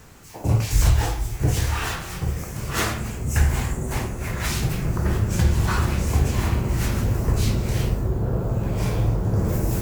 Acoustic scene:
elevator